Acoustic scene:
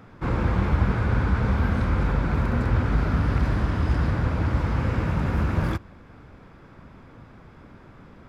street